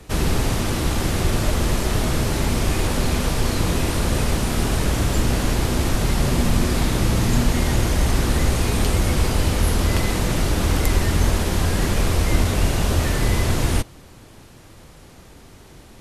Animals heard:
Yellow-backed Oriole